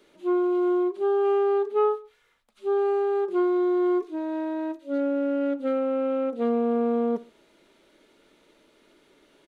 Sax Alto - G# Major
Part of the Good-sounds dataset of monophonic instrumental sounds.
instrument::sax_alto
note::G#
good-sounds-id::6813
mode::major
alto, good-sounds, GsharpMajor, neumann-U87, sax, scale